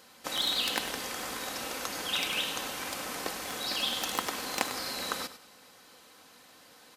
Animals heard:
Black-throated Blue Warbler, Red-eyed Vireo